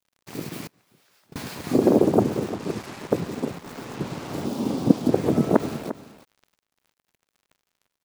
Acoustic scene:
residential area